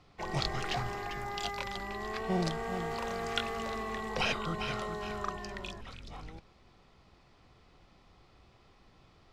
Help me horror cry
help me cry of desperation by a person being bothered by demons and mental torment by wife did the verbal cry and a tri mix of her voice at three pitches as the demons with water dripping recorded in my kitchen sink with hand held mic on my laptop. I find doing my own sounds are much easier than doing video productions and it is a lot of fun.
cry, demons, desperate, erie, help, horror, me, moan, moaning, monster, person, torment